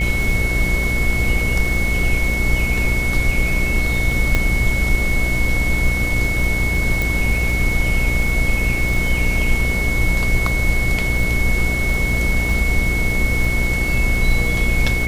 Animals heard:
American Robin, Hermit Thrush